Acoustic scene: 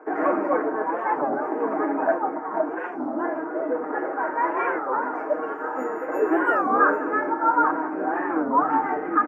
park